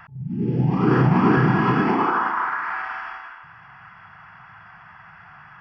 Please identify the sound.
Industrial Wobble
Cut from dubstep song and heavily processed and equalised